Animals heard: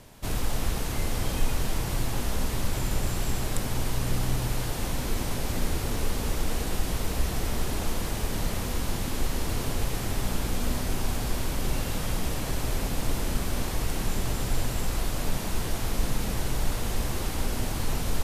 Brown Creeper, Hermit Thrush